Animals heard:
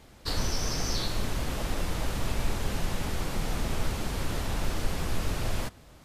Northern Parula